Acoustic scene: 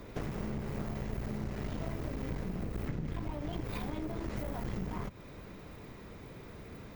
bus